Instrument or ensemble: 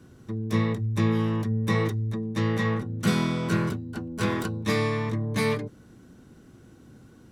acoustic guitar